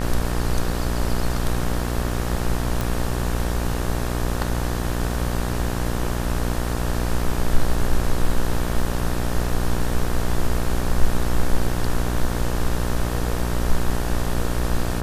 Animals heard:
Yellow-rumped Warbler